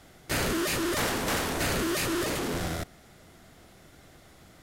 DR Ruiner noise loop2
loop, a, circuit, bent, drum, roland, dr-550, machine, samples